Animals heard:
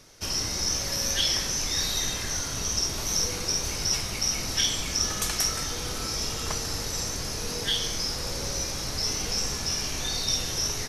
Black-throated Antbird, Blue-gray Saltator, Little Tinamou, Piratic Flycatcher, Undulated Tinamou, White-winged Becard